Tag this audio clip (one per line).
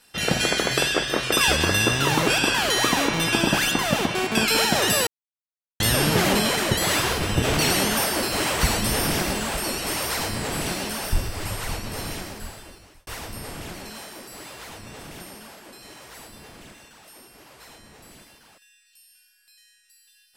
strange
crazy
abstract
spoken
weird
Human
voice